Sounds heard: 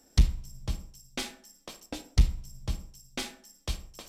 drum kit, percussion, musical instrument, music